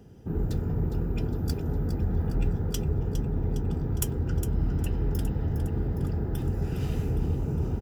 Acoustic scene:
car